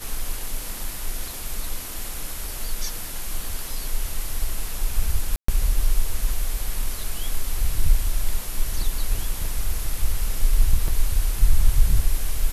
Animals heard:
Hawaii Amakihi, House Finch